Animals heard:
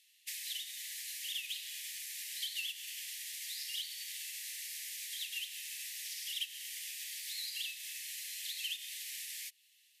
Red-eyed Vireo